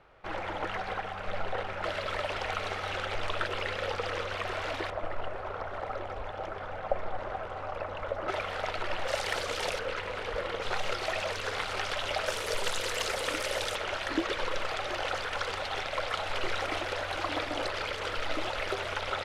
Close micing of a stream at Montana de Oro state park in California, USA. There's some airplane noise in this one.
bubble, hike, natural